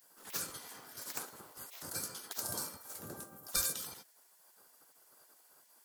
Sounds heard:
phone ringing